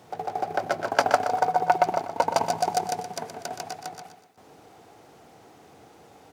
Recordings of different percussive sounds from abandoned small wave power plant. Tascam DR-100.
ambient, hit, drum, industrial, metal, percussion, fx, field-recording